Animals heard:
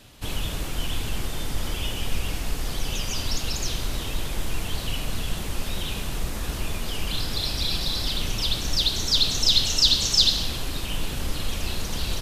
Chestnut-sided Warbler, Mourning Warbler, Ovenbird, Red-eyed Vireo